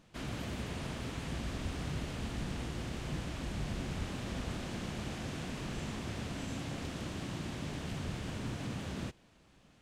A wonderful background of a busy college campus during finals week. I love how the scattered fragments of conversation show inspiration in young people. You will also hear some beautiful wind, footsteps, and some recently arrived spring migrants who are just as excited about the new semester and the humans.
Recorded in April of 2017 in a beautiful wooded walking path in the middle of a major Midwest University. Listen, enjoy, and think back to the times when we were young, and excited about the future....about learning new things....
I find this snapshot quite inspiring and invigorating.
Recorded with Sound Devices 702 and the AMAZING Audio Technica BP4025 STEREO MICROPHONE.